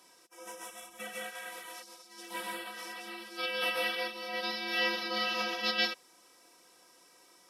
pipe resonator reverb granular-synthesis processed-sound sound-effect